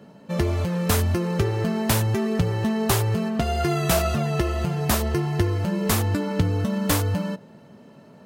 Electrobeep track loop.8 Bits music
Electrobeep track loop.
Synths: Ableton live,Bleep Vsti.